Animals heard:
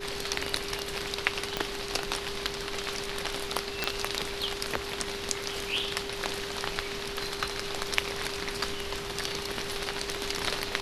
Iiwi, Warbling White-eye